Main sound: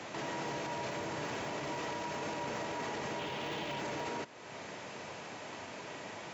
fan